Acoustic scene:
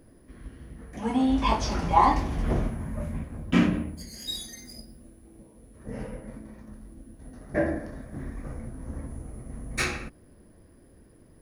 elevator